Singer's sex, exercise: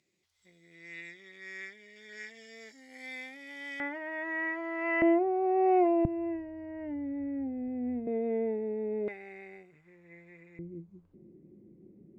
male, scales